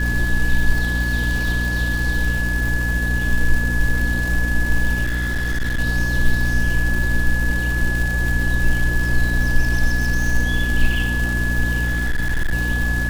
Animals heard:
Black-throated Blue Warbler, Common Yellowthroat, Ovenbird, Red-eyed Vireo